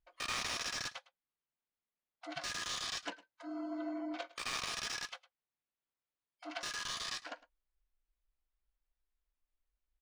Dot Matrix Impact Printer KX-P1080 on Paper
Mono recording of dot matrix impact printer kx-p1080 printing on paper, includes manual feeding of paper and paper eject. Microphone placed in between print head and driving servo.
Recording quality is subnormal (distant, high noise) due to inappropriate microphone used. There is some clipping when the print head prints due to the large volume difference between the print head and servo; attempts to lower microphone gain to eliminate clipping caused servo to be almost inaudible.